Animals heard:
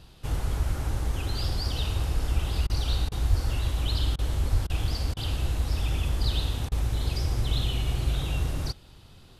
Red-eyed Vireo